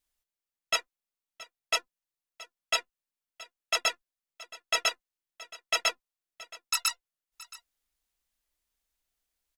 Synth ui interface click netural count down ten seconds
ui, netural, Synth, down, ten, countdown, count, click, interface, seconds